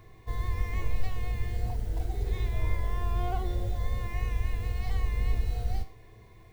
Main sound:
mosquito